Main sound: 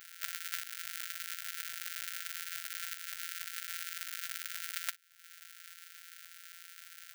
mosquito